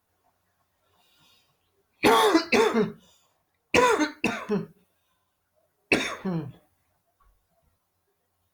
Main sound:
cough